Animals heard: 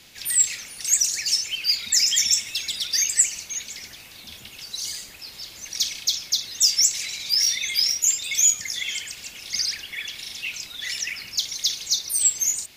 Amethyst Sunbird